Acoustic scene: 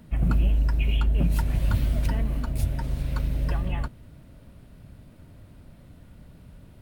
car